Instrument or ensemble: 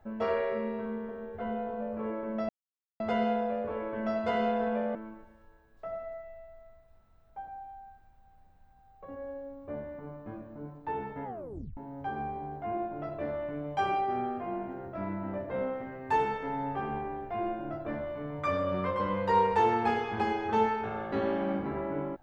solo piano